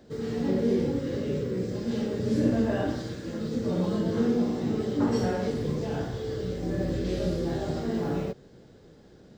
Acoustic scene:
crowded indoor